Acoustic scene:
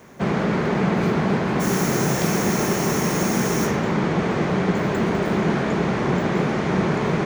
subway station